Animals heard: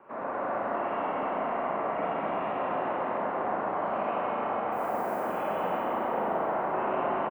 Black-throated Blue Warbler, Red-eyed Vireo